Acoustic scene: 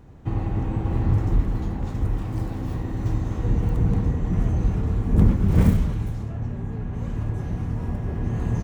bus